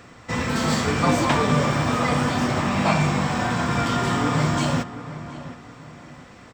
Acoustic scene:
cafe